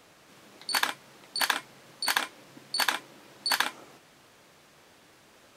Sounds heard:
camera, mechanisms